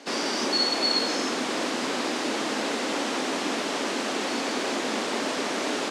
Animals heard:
Black-throated Green Warbler